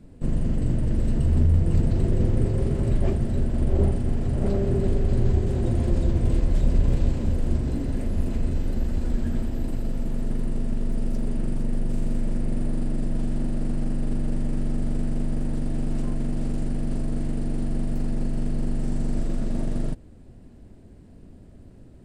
Trackless Trolley
Recording inside the trolleybus during its movement.The recording was made on a smartphone Xiaomi Mi 10t Pro.
electric, transport, trolleybus, urban